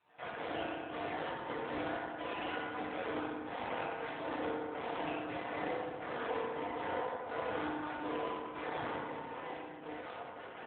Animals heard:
Baltimore Oriole